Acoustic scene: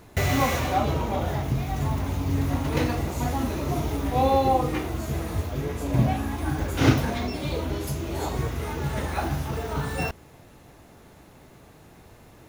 cafe